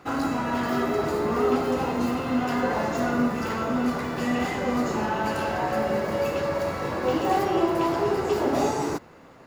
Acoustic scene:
subway station